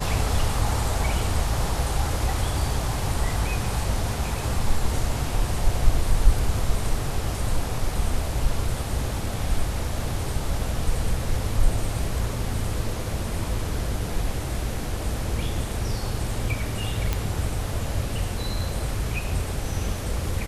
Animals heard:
Gray Catbird